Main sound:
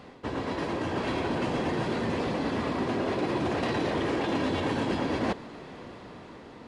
bird chirp